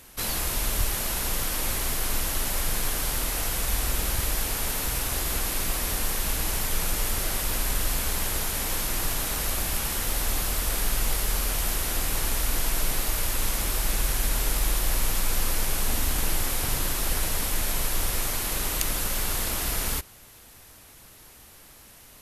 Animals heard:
Hawaii Amakihi